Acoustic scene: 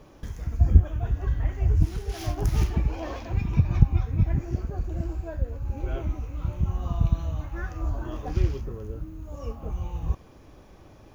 park